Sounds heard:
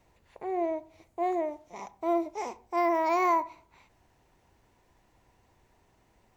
speech, human voice